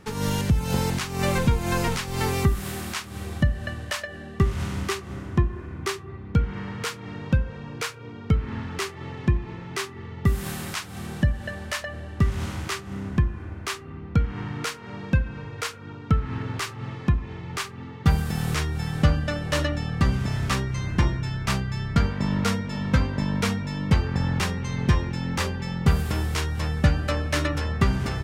A free edm song for you to use for whatever you want.
house, electronic, music, dub-step, techno, rave, free, trance, glitch-hop, electro, club